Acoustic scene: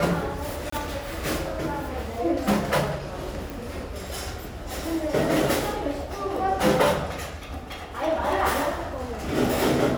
restaurant